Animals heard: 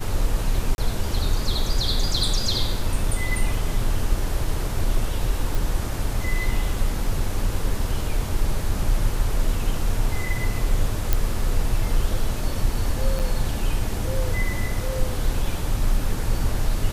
Blue Jay, Mourning Dove, Ovenbird, Red-eyed Vireo